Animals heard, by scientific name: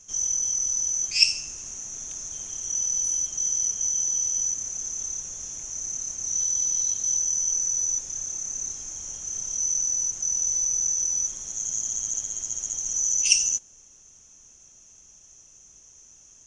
Dendropsophus minutus